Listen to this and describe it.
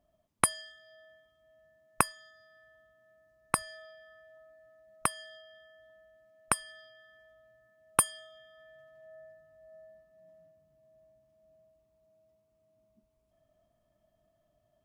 clock chime
six chimes on a small brass prayer bowl
chiming, chime, bell, grandfather